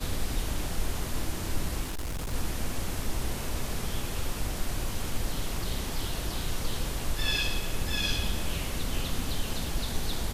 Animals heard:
Blue Jay, Ovenbird, Scarlet Tanager